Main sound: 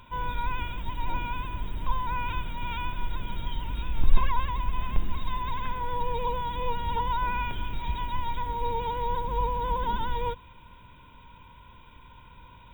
mosquito